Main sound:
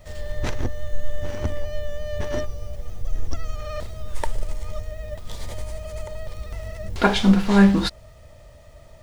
mosquito